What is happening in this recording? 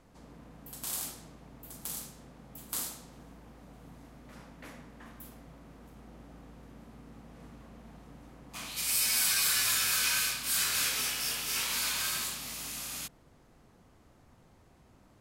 Recorded with a Tascam DR-05. Some really kewl welding sounds.